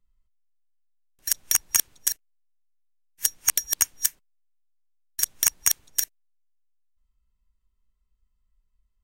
Zippo scraps
all the scraps Ii had over from the 1st file zippo open light close chucked in here to this one and gave a little reverb and mix pasted all in together
zippo, I-made-this, metallic, synthetic, chirp, recording, steel